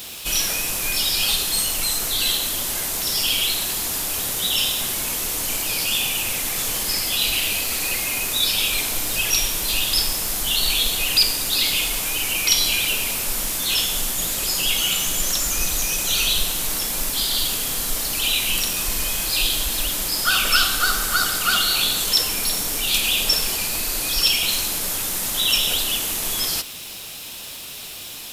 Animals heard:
American Crow, American Robin, Black-and-white Warbler, Hairy Woodpecker, Pine Warbler, Red-eyed Vireo, Tufted Titmouse